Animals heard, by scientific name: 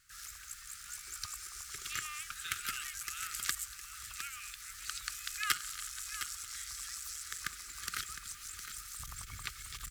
Poecilimon affinis